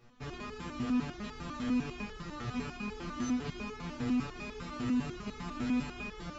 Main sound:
slide rail